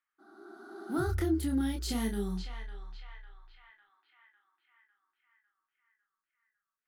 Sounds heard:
human voice